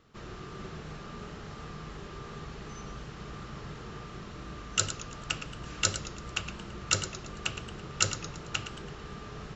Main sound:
valve